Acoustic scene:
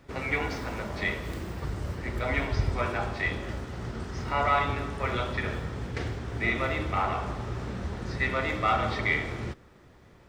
residential area